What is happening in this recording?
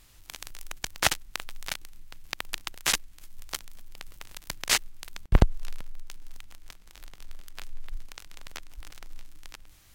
the crackling of an old scratched record
record, scratch